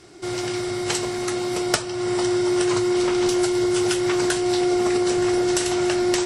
Trash Compactor
A monstrous machine
makes haste
with discarded waste.
garbage, crush, industrial